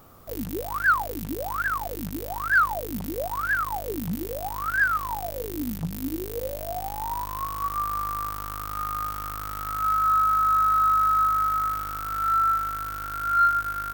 Analog bubbles 1
Kind of a "long analog bubblebath". Made with Waldorf Pulse routed through a Sherman Filterbank, some serious knob-twisting is applied (Filter freq, resonance, LFO speed, etc.)
analog, noise, electronic, long